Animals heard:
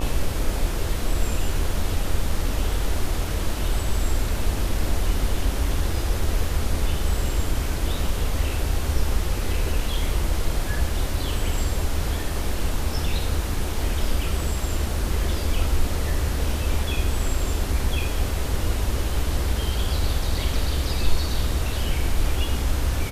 Hermit Thrush, Ovenbird, Red-eyed Vireo